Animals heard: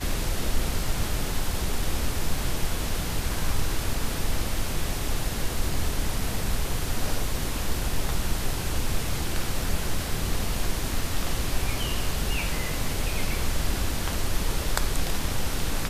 American Robin